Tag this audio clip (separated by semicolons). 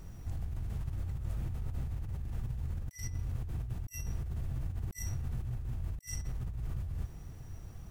tap; fork; glass